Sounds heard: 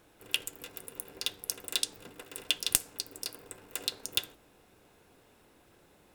trickle and dribble, sink (filling or washing), water tap and faucet, pour, liquid, domestic sounds and home sounds